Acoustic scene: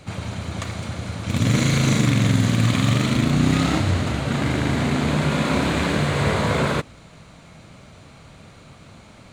street